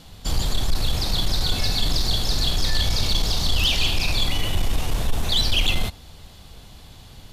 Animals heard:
Black-capped Chickadee, Hairy Woodpecker, Ovenbird, Red-eyed Vireo, Wood Thrush